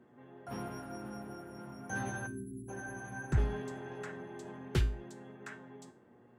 Content warning
experimental, amphora, Thalamus-Lab, multisample, ceramics, 1-shot